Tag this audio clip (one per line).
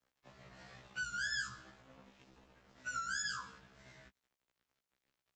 Bird
chirp
chirppin